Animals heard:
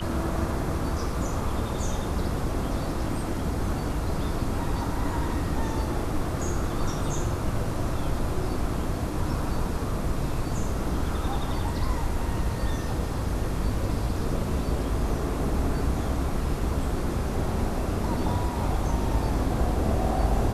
Rufous-capped Warbler